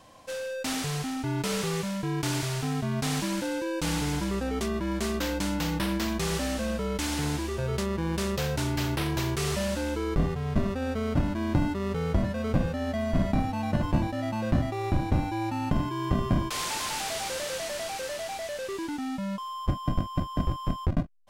Pixel Song #14
Another piece of music. This time, I tried to actually have an ending, of sorts. Most of the time, I seem to create build up, or try to. But I haven't really focused on making an ending. Anyways, this is completely free, which means you can use it for any projects, or things that fit into that category.
short, pixel